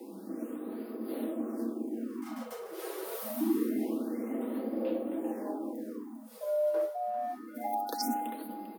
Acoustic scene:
elevator